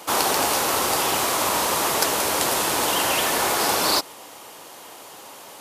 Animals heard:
Mourning Warbler, Red-eyed Vireo